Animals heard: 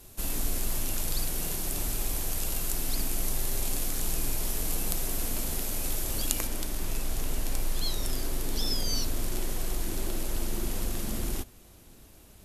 Hawaiian Hawk